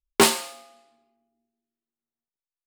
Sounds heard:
snare drum, drum, percussion, musical instrument, music